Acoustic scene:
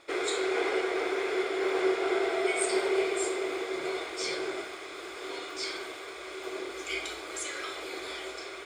subway